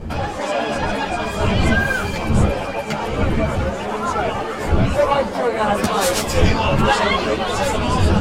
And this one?
bristol city centre